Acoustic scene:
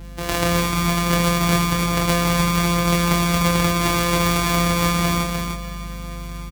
restroom